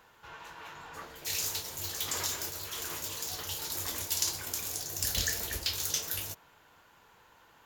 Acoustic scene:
restroom